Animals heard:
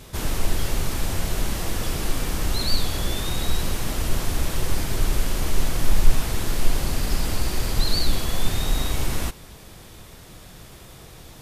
Eastern Wood pewee, Pine Warbler